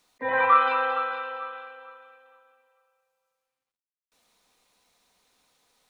ui sound 5
large piano arpeggiation
application, chord, computer, harmonic, interface, menu, option, piano, ui, warning